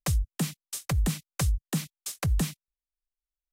DNB kicks
kick, DNB, bass, drum